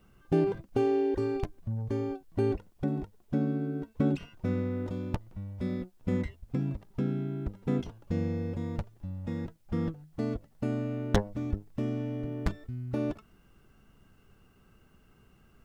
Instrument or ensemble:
acoustic guitar